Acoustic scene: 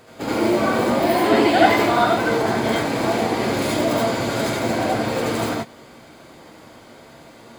crowded indoor